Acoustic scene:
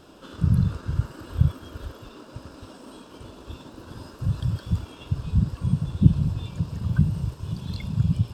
park